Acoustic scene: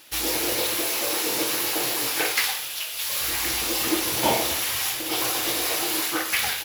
restroom